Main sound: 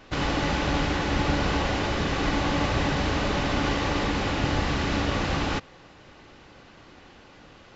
fan